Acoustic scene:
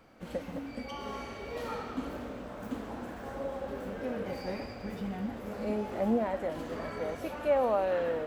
subway station